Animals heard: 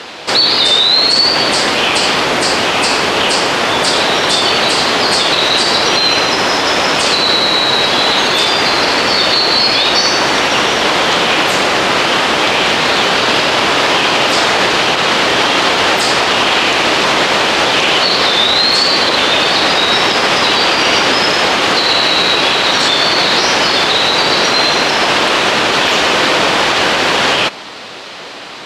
Black-throated Green Warbler, Eastern Chipmunk, Eastern Wood pewee, Red-eyed Vireo, Winter Wren